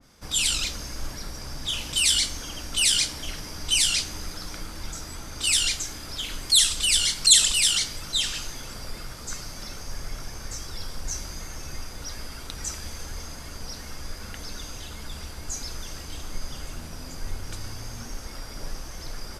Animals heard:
Boat-billed Flycatcher, Rufous-capped Warbler